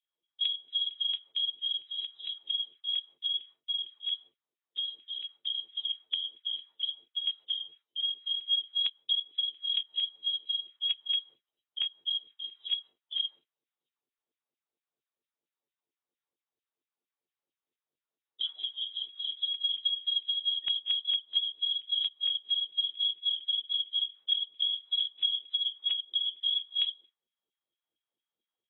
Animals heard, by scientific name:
Gryllus bimaculatus